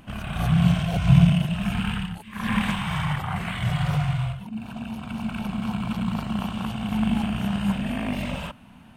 02 - reversed, pitch -24 (grain delay)
1st step of sound design in Ableton. Reversed the original and pitched it down with Ableton's grain delay.
low, sound-design, sounddesign, strange, weird